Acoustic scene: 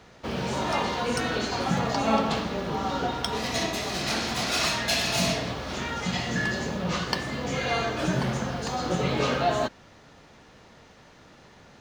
cafe